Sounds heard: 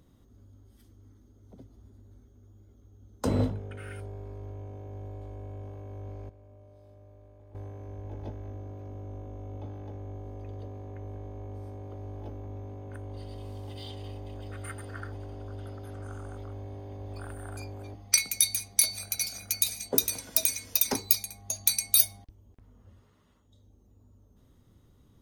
coffee machine, cutlery dishes